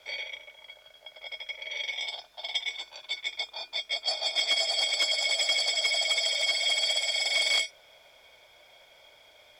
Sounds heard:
coin (dropping), domestic sounds and home sounds